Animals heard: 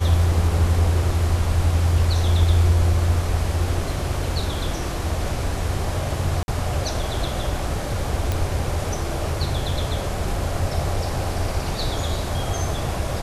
American Goldfinch, Song Sparrow